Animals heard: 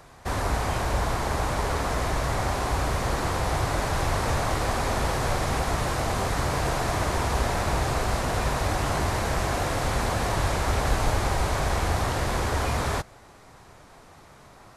American Robin